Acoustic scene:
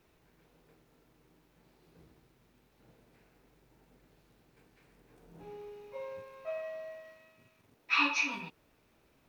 elevator